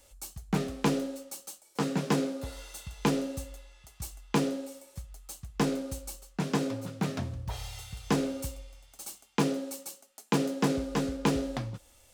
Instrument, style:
drum kit, rock